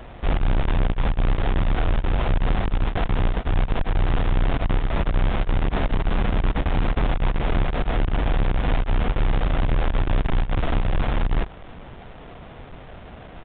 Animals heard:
Common Yellowthroat